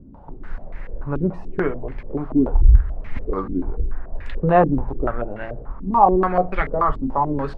smoking on the balcony
bacit-tage-na-balkonu, balcony, field-recording, smoothie, taganje